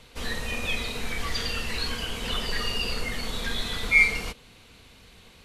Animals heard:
Apapane, Iiwi